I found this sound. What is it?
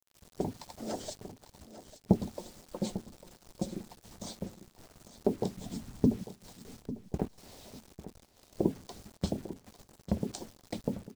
wood 16b trekkingshoes shuffle
Shuffling on a wooden floor: trekking shoes. Recorded with a ZOOM H2 in a basement of a house: a large wooden table placed on a carpet over concrete. Normalized with Audacity.
footsteps, steps